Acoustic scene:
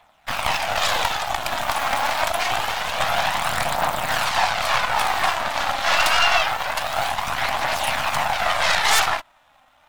park